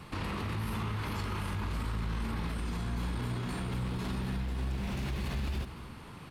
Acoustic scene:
street